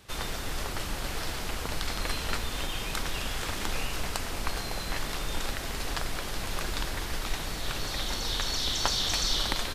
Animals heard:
Black-capped Chickadee, Ovenbird, Scarlet Tanager